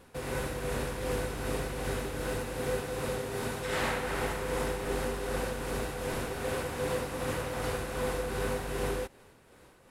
ambiant hangar sound
hangar early morning sounds would make a good space sound
air, ambiant, con, ecohes, hanger, sound